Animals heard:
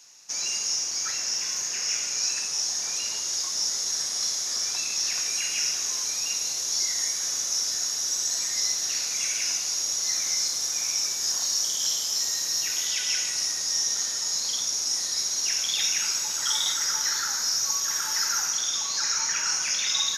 Black-faced Antthrush, Buff-breasted Wren, Hauxwell's Thrush, Screaming Piha, Thrush-like Wren, unidentified bird